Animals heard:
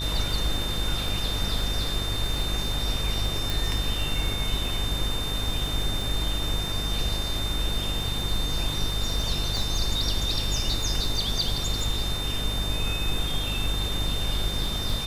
Hermit Thrush, Indigo Bunting, Ovenbird, Red-eyed Vireo